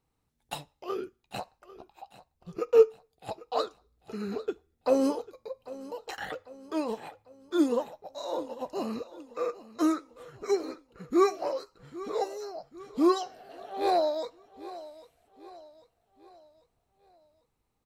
Did some coughing and choking and heavy breathing for a horror short. Good for dying and probably could be used for zombie sounds.
horror, choke, human, male, hacking, cough, guy, vocal, sickness, sick, ill, zombie, unhealthy, vocals, speech, voice, sneeze, raw, choking